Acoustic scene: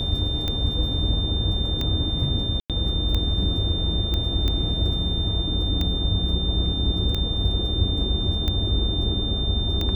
bus